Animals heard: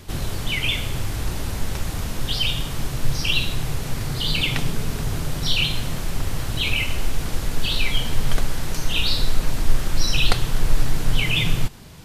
Red-eyed Vireo, Yellow-rumped Warbler